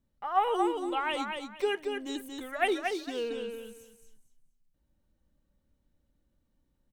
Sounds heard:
human voice